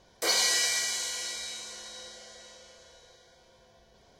CrashVAR2MS4
1-shot, crash, crash-cymbal, DD2012, drums, stereo